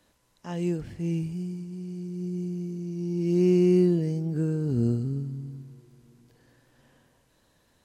Hey are you feeling good
singing, vocal